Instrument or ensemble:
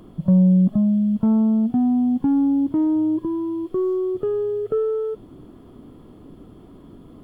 electric guitar